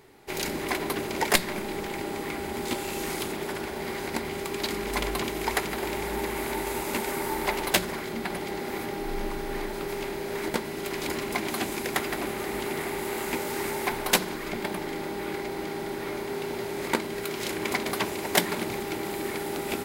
samsung laser printer rhythm mic movement
unrelenting samsung laser printer in successful rhythmic print activity, with some audible movement of the recorder.
Edirol R-1
machines, field-recording, office, laser-printer, printer